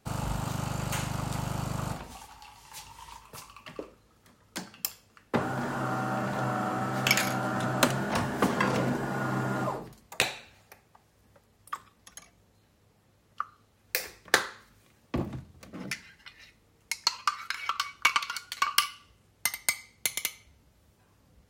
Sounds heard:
coffee machine, cutlery dishes, footsteps